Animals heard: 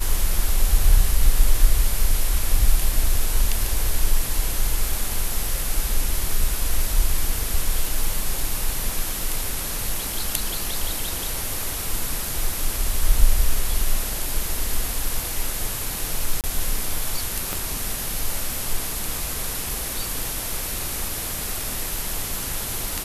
Hawaii Amakihi